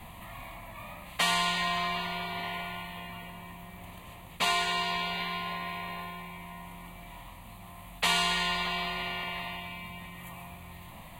2015 Vanzone ChurchBells 2 and short garden ambience dogs barking
in the italian mountains
bells, church, field-recording, italy